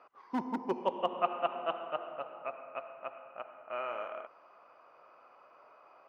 Creepy laugh
A bony figure, clad in ghastly robes and armed with a deathly scythe, enters the room ready to kill its inhabitants.
Recorded using a microphone and my voice for my RPG Maker 2003 game "El Rufián de Akoria". Belongs to Dier Cranger, an non-player character and first boss of the adventure.
Strange, Creepy